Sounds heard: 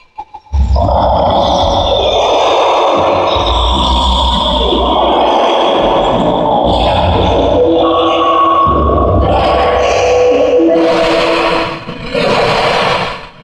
phone ringing